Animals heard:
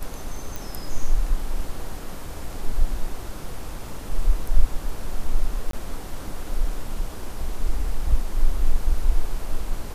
Black-throated Green Warbler